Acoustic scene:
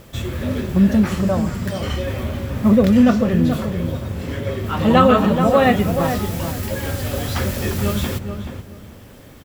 restaurant